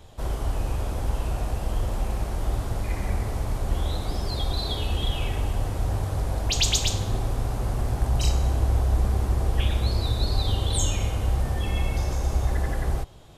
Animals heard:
Veery, Wood Thrush